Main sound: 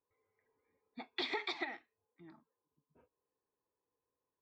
throat clearing